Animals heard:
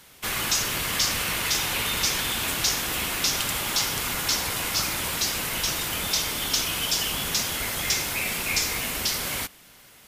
Northern Double-collared Sunbird